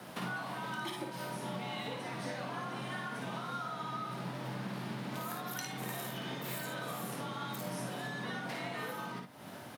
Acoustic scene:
restaurant